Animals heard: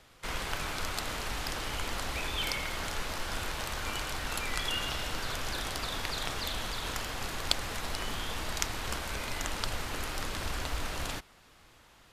American Crow, Ovenbird, Wood Thrush